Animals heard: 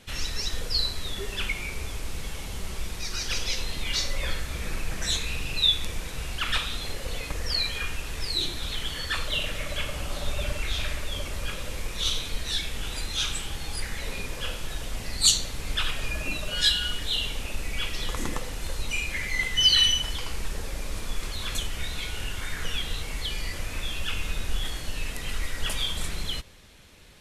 Hawaii Amakihi, Iiwi